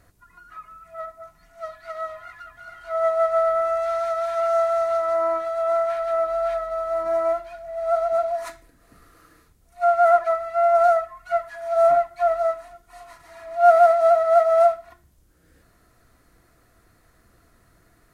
Kaval Play 07
Recording of an improvised play with Macedonian Kaval